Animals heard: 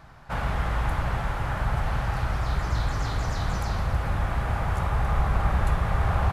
Ovenbird